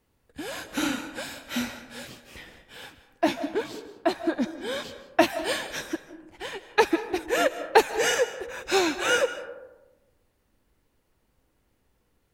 woman run and breath
breathe, female, human, run, breathing, breath, heavy, pant, panting, running, woman